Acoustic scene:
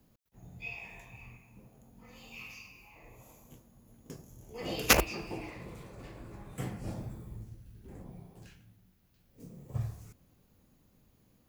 elevator